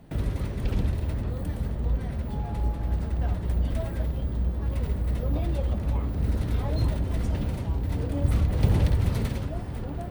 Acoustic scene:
bus